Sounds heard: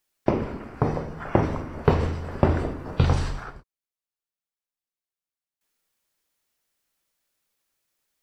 walk and footsteps